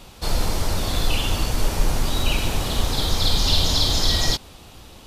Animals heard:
Ovenbird, Red-eyed Vireo, Winter Wren